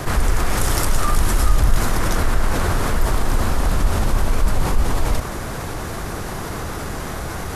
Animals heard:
Common Raven